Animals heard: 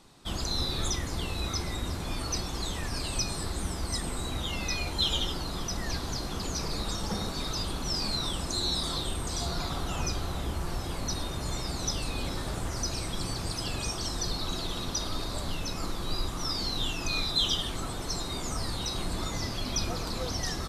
Golden-faced Tyrannulet, House Wren, Rufous-collared Sparrow